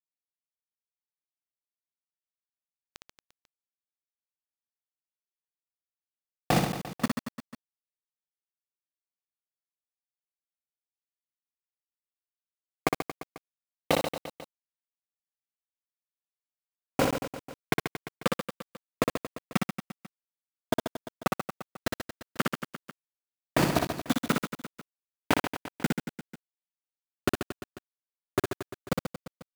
Fireworks in city
Recorded in a city with several firework displays nearby. Reverberation from buildings is quite noticeable. Recorded by a Wileyfox Storm.